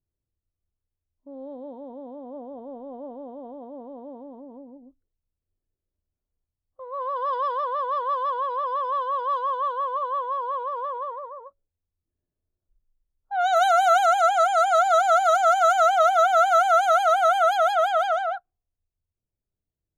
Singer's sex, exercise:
female, long tones